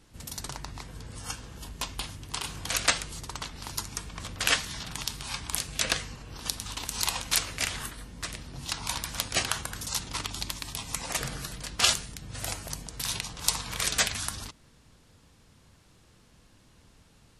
Turning the pages of the book 1st Kings in the bible (dutch translation) the church has given my father in 1942. A few years later my father lost his religion. I haven't found it yet.
book, paper, turning-pages